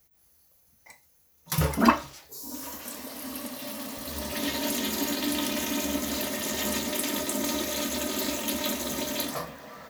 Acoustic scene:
restroom